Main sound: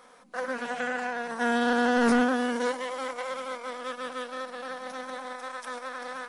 insect buzz